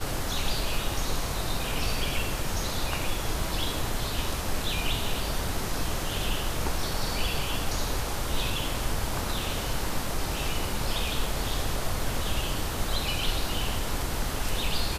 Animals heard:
Red-eyed Vireo